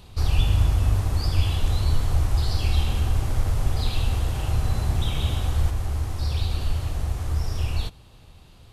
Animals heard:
Black-capped Chickadee, Red-eyed Vireo